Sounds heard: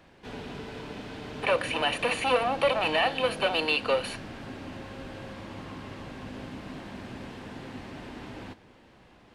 subway and metro and underground, rail transport, vehicle